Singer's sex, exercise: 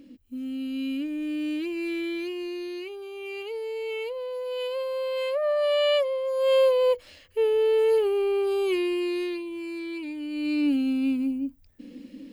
female, scales